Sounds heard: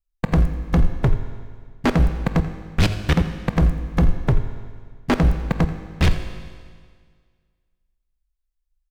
scratching (performance technique), musical instrument, music